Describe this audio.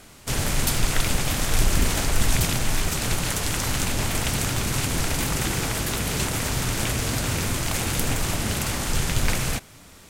early spring storm
This is a segment of a larger recording of a thunderstorm from March 24, 2012, in Greensboro, North Carolina, USA, including some small hail. This was taken on the night of March 24, 2012, with an Olympus LS100 and an Audio Technica AT-822 single-point X/Y stereo microphone.